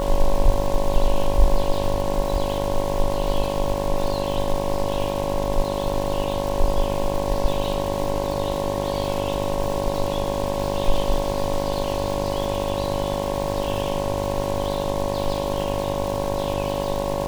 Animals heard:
Red-eyed Vireo